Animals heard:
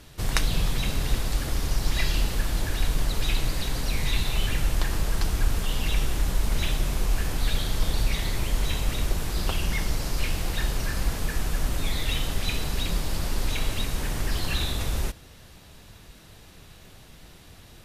American Robin, Chestnut-sided Warbler, Ovenbird, Red-eyed Vireo